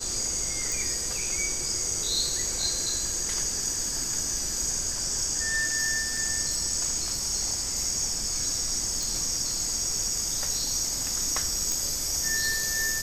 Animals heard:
Black-faced Antthrush, Spot-winged Antshrike, unidentified bird